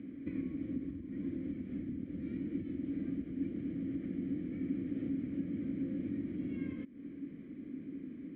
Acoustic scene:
park